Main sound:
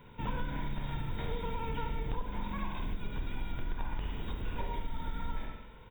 mosquito